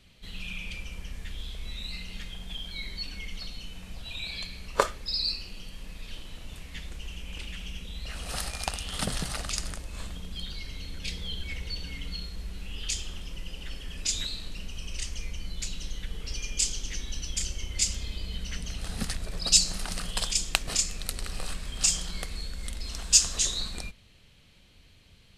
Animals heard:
Apapane, Hawaii Akepa, Iiwi, Red-billed Leiothrix, Warbling White-eye